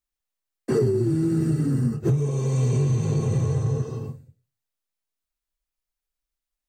Breathing Industrial Game: Different breathing with some distortion. Sampled into Ableton using distortions like Trash2, compression using PSP Compressor2. Recorded using a SM58 mic into UA-25EX. Crazy sounds is what I do.
male, breath, random, dark, unique, techno, hardcore, horror, industrial, sci-fi, synthesizer, distortion, vocal, sigh, breathing, effect, electro, porn-core, gasping, processed, resonance, game, noise, gritty, sound, rave, electronic, dance